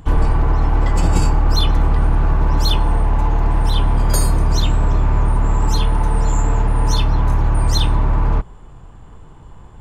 CFX-20130331-UK-DorsetHarbour01
Small Harbour Ambience
Ambience, Harbour, Small